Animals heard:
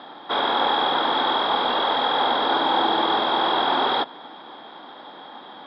Cedar Waxwing